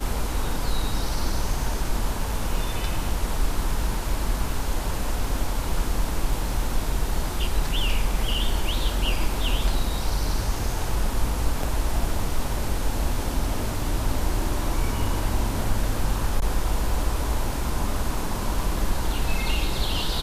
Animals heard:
Black-throated Blue Warbler, Scarlet Tanager, Wood Thrush